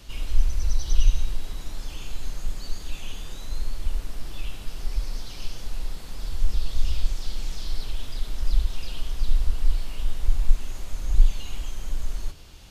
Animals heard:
Black-and-white Warbler, Black-throated Blue Warbler, Eastern Wood pewee, Ovenbird, Red-eyed Vireo, Winter Wren